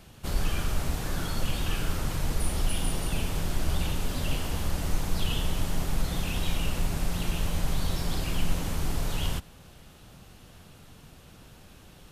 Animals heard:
Red-eyed Vireo